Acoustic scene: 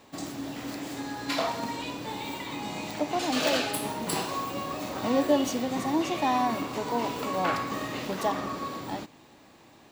cafe